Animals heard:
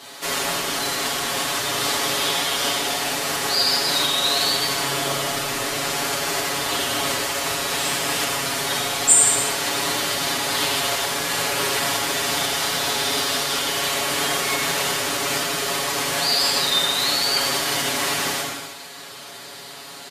Blue-headed Vireo, Eastern Wood pewee, Ovenbird